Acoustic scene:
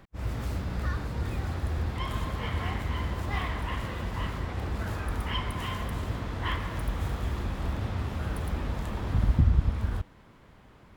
residential area